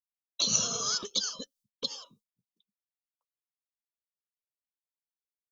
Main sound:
cough